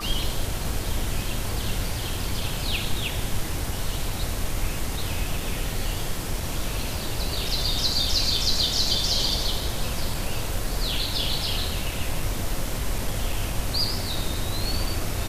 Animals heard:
Blue-headed Vireo, Eastern Wood pewee, Mourning Warbler, Ovenbird